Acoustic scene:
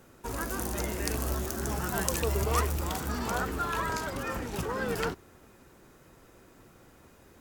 park